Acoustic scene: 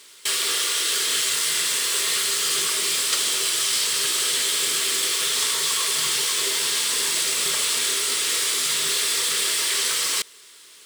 restroom